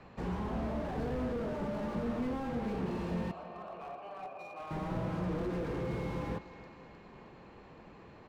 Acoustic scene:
cafe